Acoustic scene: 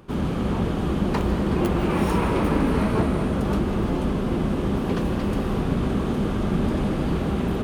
subway